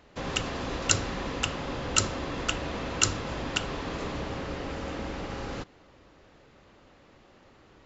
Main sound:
valve